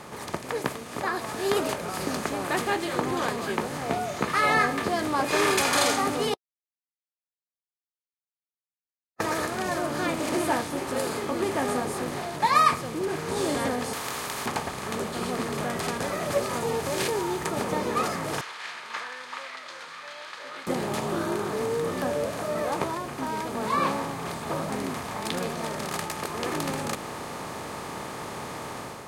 201007 Tichindeal GypStl RoxanasHut Evening st
An early autumn morning in a settlement of Roma gypsies the Transsylvanian village of Țichindeal/Romania, basically just two mud roads with about 50 or so hovels in various states of disrepair.
The recorder is standing in the middle of the settlement, some women from the neighboring hovels are passing around, cuddling and admiring the recently born daughter of a neighbor as children run by shouting and chasing each other.
Other residents can be heard talking and working in the background.
Recorded with a Rode NT-SF1 and matrixed to stereo.
baby, Roma, people, gypsy, talking, village, Romania, rural, field-recording, countryside, ambience, Transsylvania